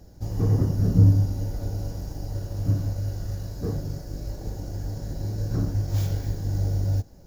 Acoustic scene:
elevator